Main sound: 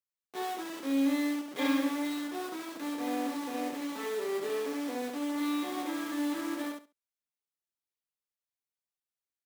violin